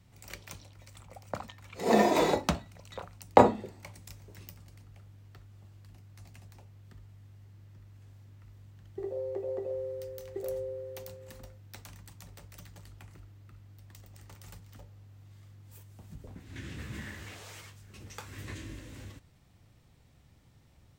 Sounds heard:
cutlery dishes, keyboard typing, phone ringing